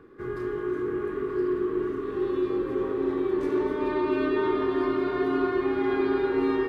baker hall feedback experiment sample
At CMU, there is a building with a really long hallway that has amazing acoustics. In this experiment, I set up a feedback loop. On one end of the hallway, there is a microphone connected to a laptop. On the other end, there is a speaker connected to another laptop. The two laptops are connected via Skype calling. I play with my speaker's built in EQ, and play my violin to stimulate the resonant frequencies of the hall.
A better set up would be to use better equipment directly connected to each other, and have a stand-alone EQ to independently control what resonant frequencies are playing.
experimental, feedback, reverb, violin